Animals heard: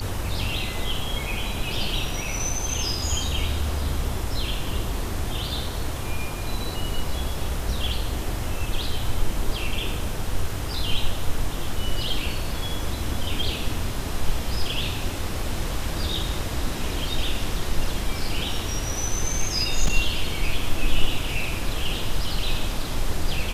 Black-throated Green Warbler, Hermit Thrush, Ovenbird, Red-eyed Vireo, Scarlet Tanager